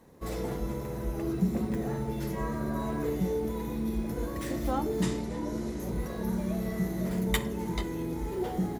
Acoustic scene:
crowded indoor